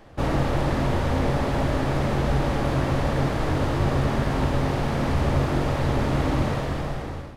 Air Extractor Fan, Public Toilets, A
Raw audio of a loud toilet extractor fan found in a toilet on the University of Surrey campus. The recorder was held about 2 meters away from the fan.
An example of how you might credit is by putting this in the description/credits:
The sound was recorded using a "H1 Zoom recorder" on 28th September 2017.
conditioner, extractor, fan, air, vent, toilet, ventilator